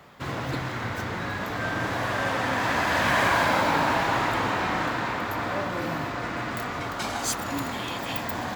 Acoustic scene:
street